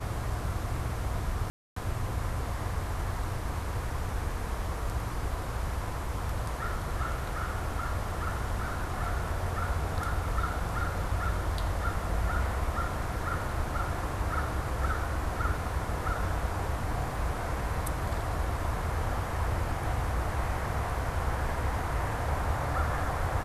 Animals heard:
American Crow